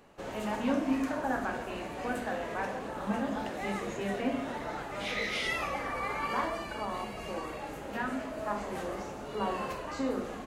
1 Aeropuerto de Lima - Llegadas Internacionales
About 6 minutes at Lima´s Jorge Chavez International Airport arrival zone. Recorded with a handheld Tascam DR7.
airport, ambience, flight-announcements